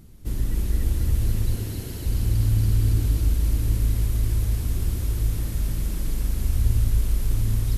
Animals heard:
Hawaii Amakihi